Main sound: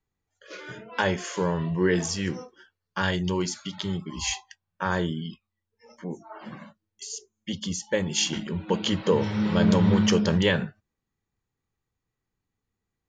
throat clearing